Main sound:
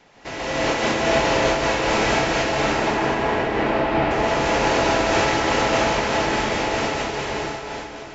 fan